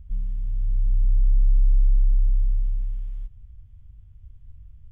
Gong - percussion 14 03
Gong from a collection of various sized gongs
Studio Recording
Rode NT1000
AKG C1000s
Clock Audio C 009E-RF Boundary Microphone
Reaper DAW
clang, drum, gong, iron, chinese, ting, percussive, metal, percussion, steel, metallic, bell, hit